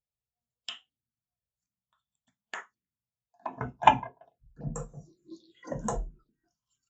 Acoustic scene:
restroom